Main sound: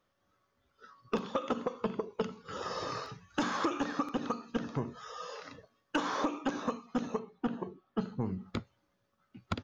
cough